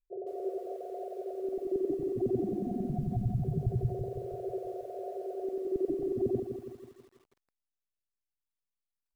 a possible other warning or telephone
alien, outerspace, sf, space-ships